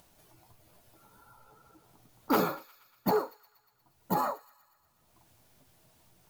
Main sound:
cough